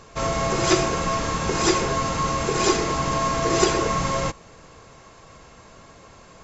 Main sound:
slide rail